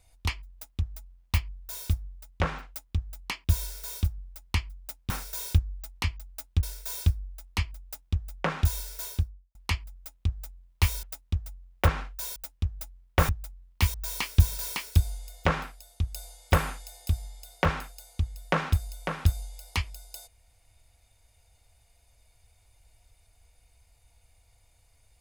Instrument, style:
drum kit, rock